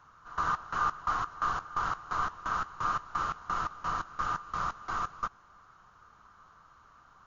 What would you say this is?
Steam train (sythesized) 01
Original track has been recorded by Sony IC Recorder and it has been edited in Audacity by this effects: Paulstretch, Tremolo and Change tempo/pitch.